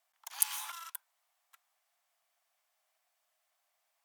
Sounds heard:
camera, mechanisms